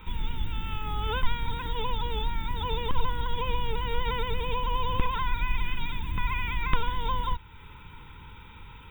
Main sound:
mosquito